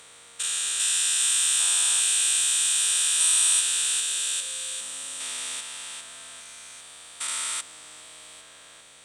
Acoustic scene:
cafe